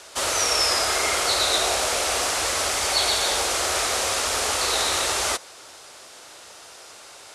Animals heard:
American Goldfinch, Red-winged Blackbird